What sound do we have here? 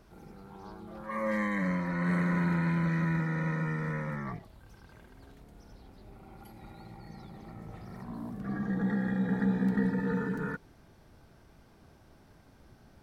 Camel Farm Bahrain (February 27th 2016) - 1 of 2
Short recording of a large group of male camels calling to a pack/herd of females in an opposite enclosure. Recorded at the Janabiya Royal Camel farm in Bahrain.
camel, field-recording, growl, nature